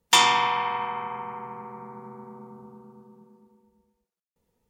metal clang 01
a piece of suspended sheet-metal struck with a wood stick. Fairly disharmonious and gong-like